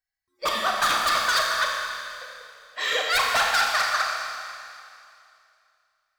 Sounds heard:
laughter, human voice